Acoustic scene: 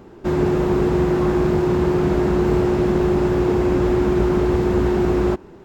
subway